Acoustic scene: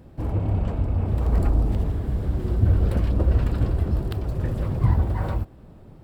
bus